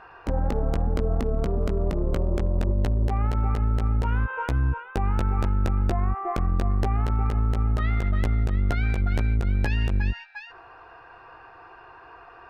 Funky Synth Music Loop at 128 BPM Key of E. From an original composition.
Synth, Drums, Bass, Loop, BPM, Funky, 128, Music